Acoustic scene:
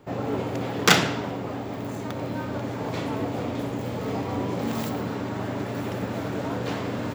subway station